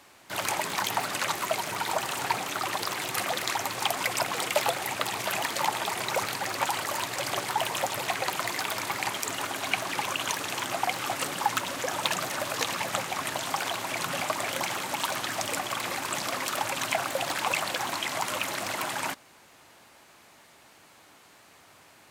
Recorded using Zoom MS configured microphone, tracks have been panned accordingly before uploading on to the web.
It was crowded that afternoon and the weather wasn't that great. Had a bit of thunderstorm and rain after the field recording session.
This sound of streaming water is not artificial, it was taken by the river where water streams down and hits the rock.